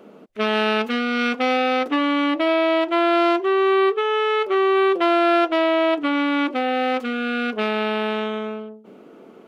Sax Tenor - A minor
Part of the Good-sounds dataset of monophonic instrumental sounds.
instrument::sax_tenor
note::A
good-sounds-id::6153
mode::natural minor
Aminor, good-sounds, neumann-U87, sax, scale, tenor